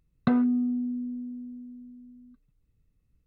Tones from a small electric kalimba (thumb-piano) played with healthy distortion through a miniature amplifier.
amp, bleep, blip, bloop, electric, kalimba, mbira, piezo, thumb-piano, tines